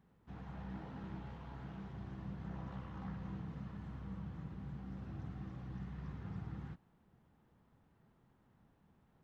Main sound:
helicopter